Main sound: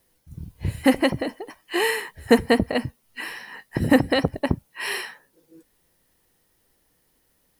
laughter